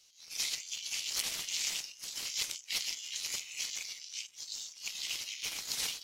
delphis FOLIE 2
crisp, crunch, fx, paper